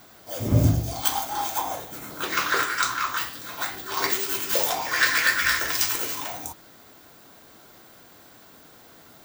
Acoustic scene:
restroom